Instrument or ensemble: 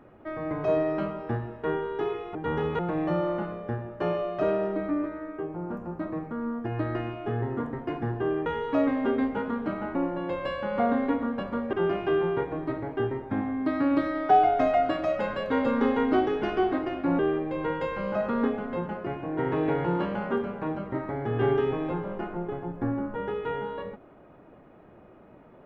solo piano